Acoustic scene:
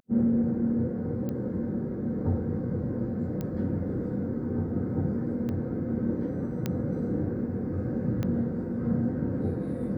subway